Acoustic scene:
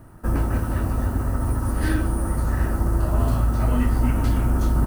bus